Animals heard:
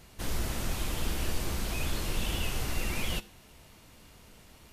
Black-throated Blue Warbler, Red-eyed Vireo, Scarlet Tanager